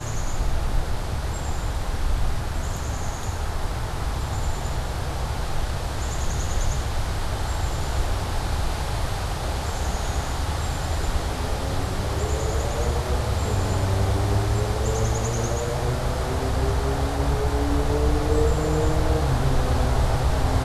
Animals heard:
Black-capped Chickadee